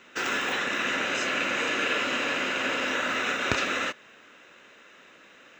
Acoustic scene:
bus